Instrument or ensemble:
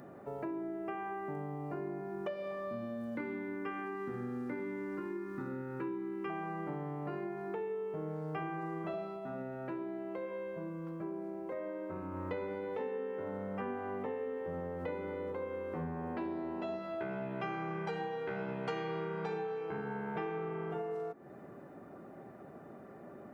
solo piano